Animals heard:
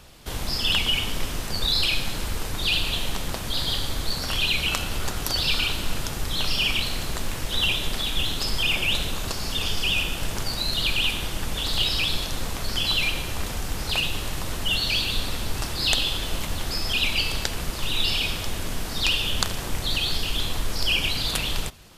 Red-eyed Vireo